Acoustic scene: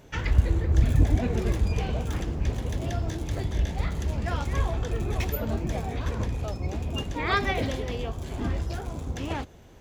residential area